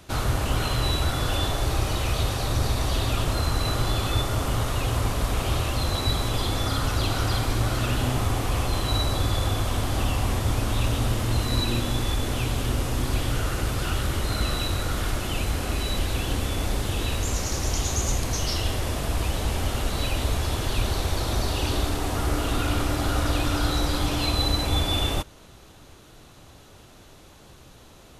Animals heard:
American Crow, Black-capped Chickadee, Ovenbird, Red-eyed Vireo